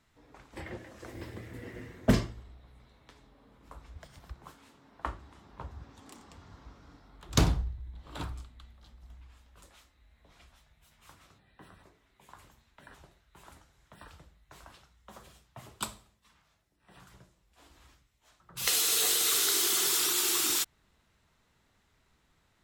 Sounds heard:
footsteps, light switch, running water, window open close